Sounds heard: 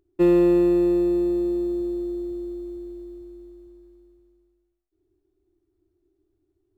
acoustic guitar, guitar, plucked string instrument, musical instrument, music